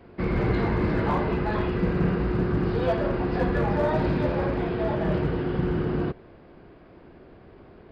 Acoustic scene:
subway